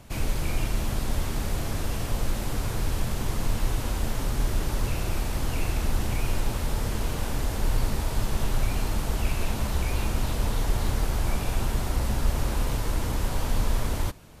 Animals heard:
American Robin, Ovenbird